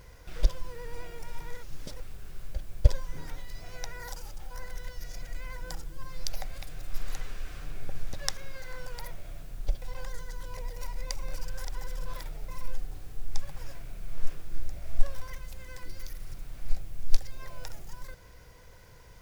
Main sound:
mosquito